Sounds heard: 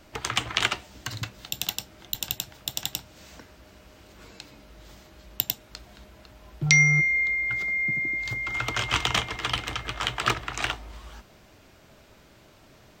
keyboard typing, phone ringing